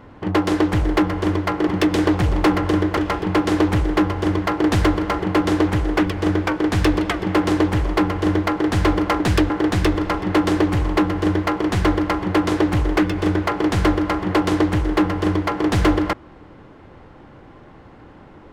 this is one of the loops i like a lot when playing for fun in ableton live.
its a drumsequence i made in reason.
i like this loop.
inspired by mayumana and stomp.
now i hope u ve fun with it,too.
best wishes and greetings from berlin!
ciao
reverb, trance, conga, delay, reason, loop, drums, drumloop, sequence, synthetic, drum, electro, tekno, bongo, bass